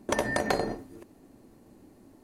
puodel ritmas
tea mug spinning
mug, spinning, tea